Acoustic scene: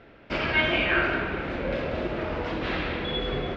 subway station